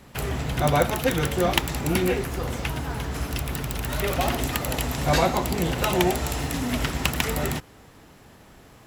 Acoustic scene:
crowded indoor